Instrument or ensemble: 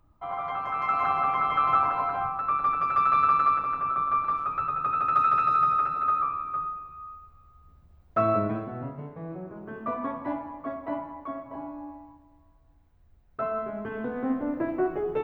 solo piano